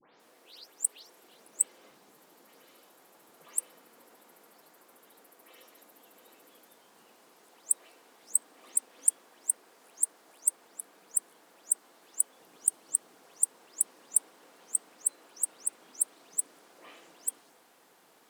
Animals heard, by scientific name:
Decticus albifrons